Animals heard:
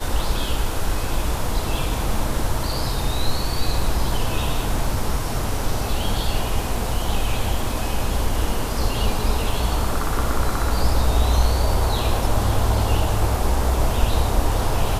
Blue Jay, Downy Woodpecker, Eastern Phoebe, Eastern Wood pewee, Red-eyed Vireo